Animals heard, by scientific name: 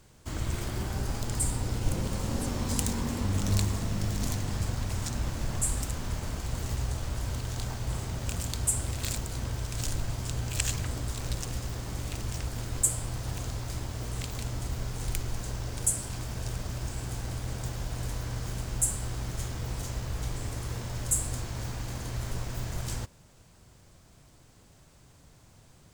Microcentrum rhombifolium